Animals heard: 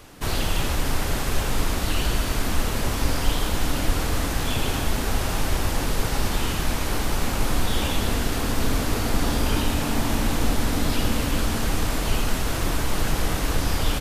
Red-eyed Vireo